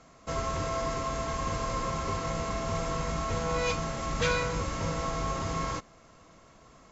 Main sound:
slide rail